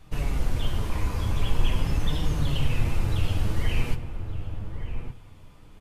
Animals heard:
Black-headed Grosbeak, Hermit Warbler